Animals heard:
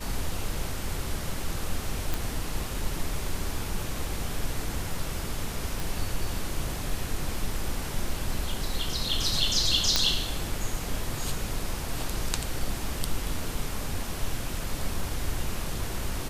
Black-throated Green Warbler, Ovenbird